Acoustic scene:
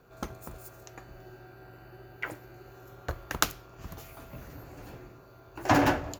kitchen